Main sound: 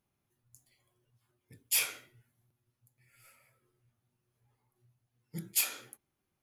sneeze